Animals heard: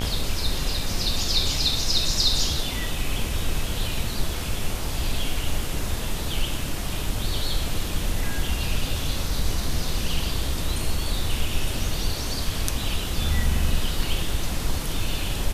Chestnut-sided Warbler, Eastern Wood pewee, Ovenbird, Red-eyed Vireo, Wood Thrush